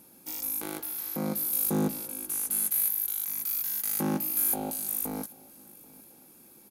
random15 - electricity
my own amazing beatboxing skills with some magic.
electric, electricity, random, voltage